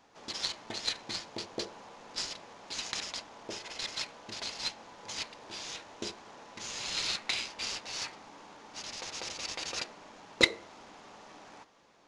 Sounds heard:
writing, domestic sounds and home sounds